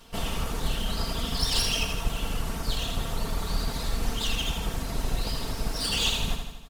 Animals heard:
Eastern Phoebe, Red-eyed Vireo